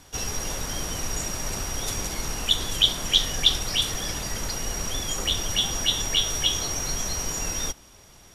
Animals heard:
Gray Apalis